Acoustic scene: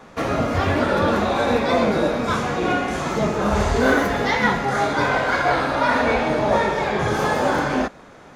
crowded indoor